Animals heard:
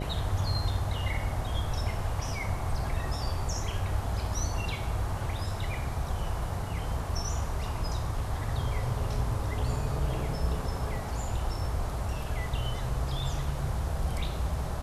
Gray Catbird